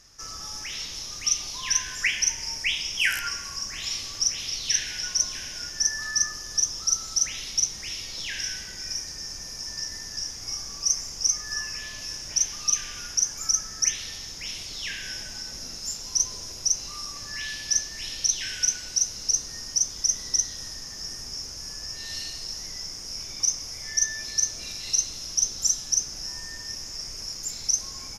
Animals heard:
Black-capped Becard, Black-faced Antthrush, Bright-rumped Attila, Collared Trogon, Dusky-capped Greenlet, Gray Antbird, Hauxwell's Thrush, Screaming Piha, unidentified bird